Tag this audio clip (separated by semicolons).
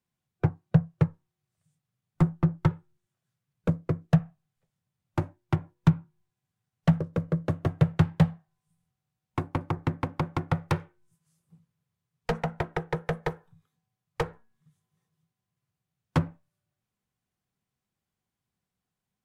doors; horror; house